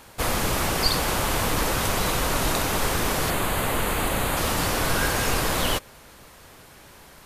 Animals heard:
Dusky Flycatcher, Mountain Quail, Western Tanager